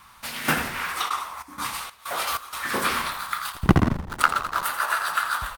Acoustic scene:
restroom